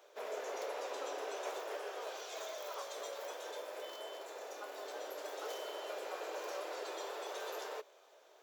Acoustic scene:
bus